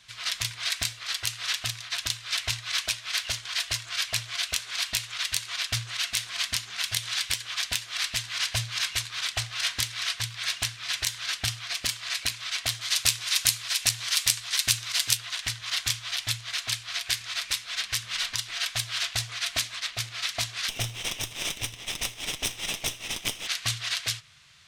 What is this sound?
Very large Yoruba Shekere recorded with AKG C414 (Cardioid) with Fredenstein preamp and a little compression.
Africa, Beads, Cowrie-shells, Gourd, large-shekere, London, Nigeria, Shaker